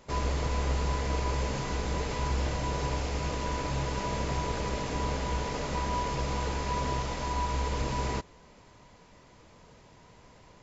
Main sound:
fan